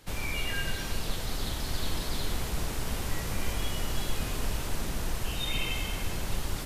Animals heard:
Hermit Thrush, Ovenbird, Wood Thrush